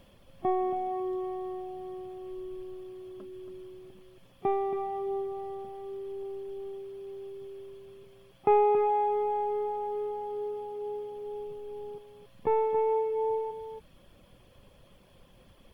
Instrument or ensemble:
electric guitar